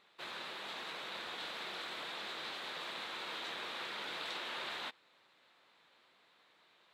Lluvia audio original
Sonido de lluvia grabada mientras caía sobre el techo de láminas de latón de una casa campestre. El audio está sin editar.
rain, relax, lluvia